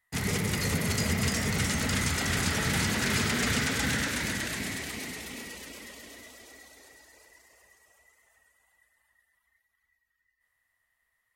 Borg Rise
This could be used for a spacecraft, cyborg movement, etc.